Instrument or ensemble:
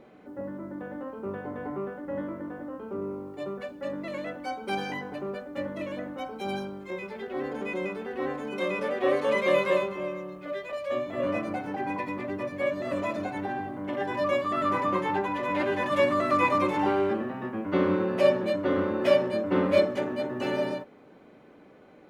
accompanied violin